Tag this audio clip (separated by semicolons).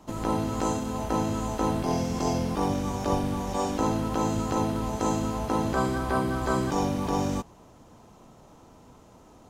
Amiga; Amiga500; bass; cassette; chrome; collab-2; Loop; Sony; synth; tape